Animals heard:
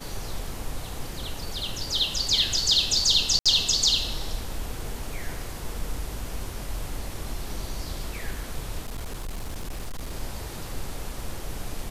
Chestnut-sided Warbler, Ovenbird, Veery